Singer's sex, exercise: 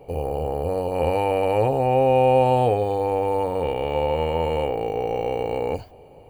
male, arpeggios